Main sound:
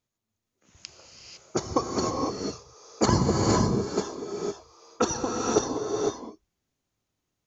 cough